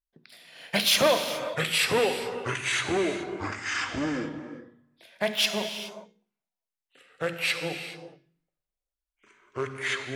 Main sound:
sneeze